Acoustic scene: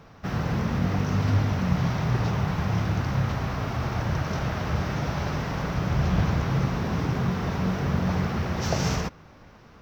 residential area